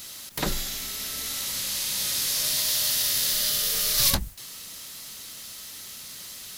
Car Window Up
Opel Astra AH electric window closing, recorded from inside the car.
car, field-recording, open, power-window, down, binaural, electric-window, automotive, electric-motor, sliding, window